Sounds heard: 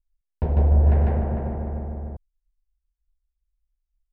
drum, percussion, musical instrument, music